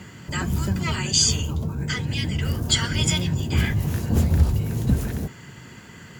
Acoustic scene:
car